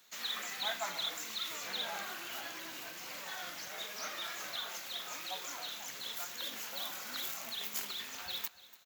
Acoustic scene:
park